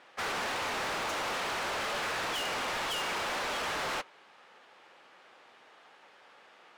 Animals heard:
American Robin, Black-throated Gray Warbler